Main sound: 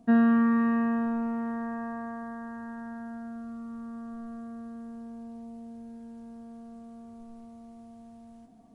piano